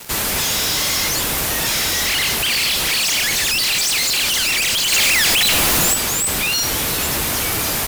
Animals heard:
Gray-backed Camaroptera, Ring-necked Dove, White-browed Sparrow-Weaver